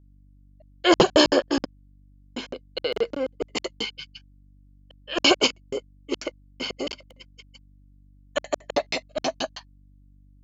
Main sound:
throat clearing